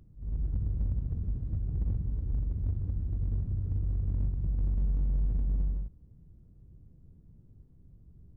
Not actually a rocket taking off. It's a recording of a fan with some effects applied.